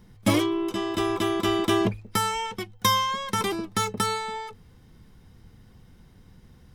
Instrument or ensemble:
acoustic guitar